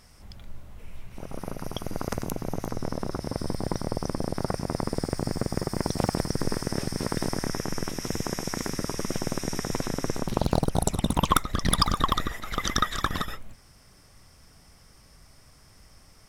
Fine afternoon
420, Bong, Rip